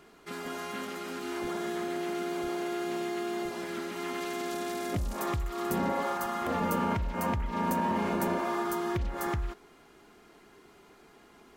OHC 499 - Experimental Synth
Granular Synth Experimental Beat Noise
Beat, Experimental, Granular, Noise, Synth